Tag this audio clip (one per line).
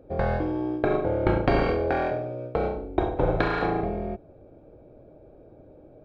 ambient
bpm-140
electro
electronika
elektro
loop
modern
music
new
synth
techno